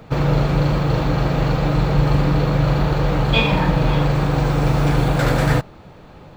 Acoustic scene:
elevator